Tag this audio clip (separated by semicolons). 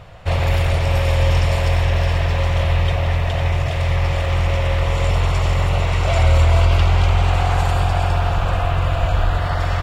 Tractor; Pelto; Yle; Tilling; Traktori; Suomi; Field-recording; Soundfx